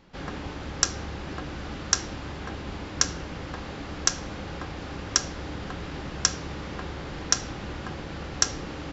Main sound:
valve